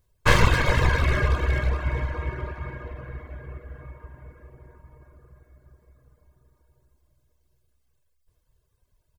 The ringing of hell's bells. Please write in the comments where you used this sound. Thanks!